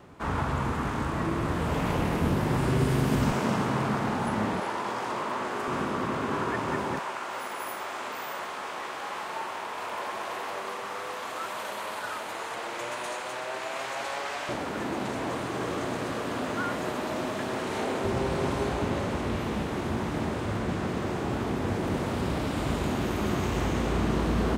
Plaza Espana Binaural
Recording using a Soundfield SPS200 and Zaxcom Nomad, processed to binaural with Harpex-B
ambience, ambient, binaural, cars, city, field-recording, Madrid, noise, people, plaza-espana, soundfield, soundscape, street, town, traffic